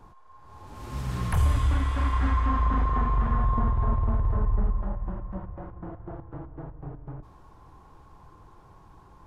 WHOOSH-HIT-FALLER
Cinematic IMPACT/BRAAM fx created with synths and various sounds.
film, impact, synth, sci-fi, fx, hit, suspense, movie, cinematic, dramatic, sound-design